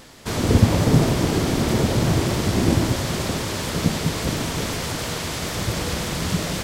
seattle rain thunder 333
Rain and thunder recorded with the zoom H2 from a 4th floor apartment balcony in Seattle WA.